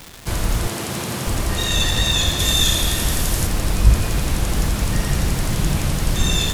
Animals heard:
Blue Jay